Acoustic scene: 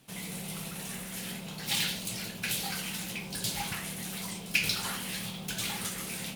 restroom